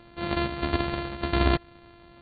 fluourlights starters motors jamming
from some file I had on my pc I came accross a sound that was like the sound a starter motor for a fluourescent light so I accentuated it to try and make it more like the real thing and copied to make a group of them go on at the same time
Synthetic, electroinic-emulation